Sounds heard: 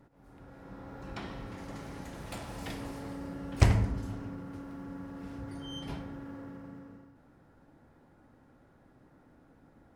sliding door, slam, door, domestic sounds and home sounds